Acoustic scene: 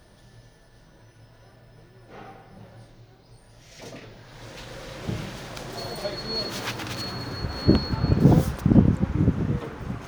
elevator